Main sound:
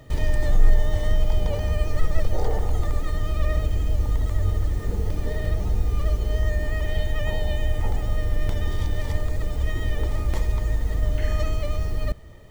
mosquito